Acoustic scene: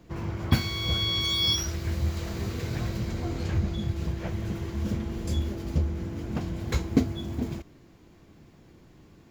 bus